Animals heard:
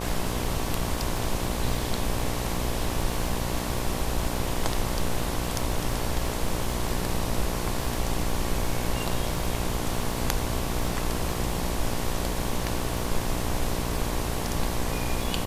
Hermit Thrush